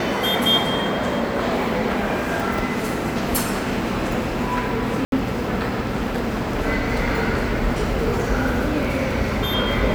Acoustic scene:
subway station